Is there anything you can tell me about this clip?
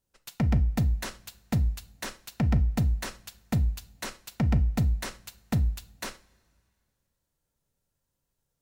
First, most basic beat of four variations. Recorded on iMaschine at 120 BPM for four bars.